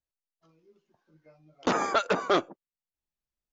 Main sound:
cough